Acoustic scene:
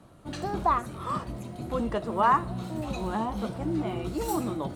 restaurant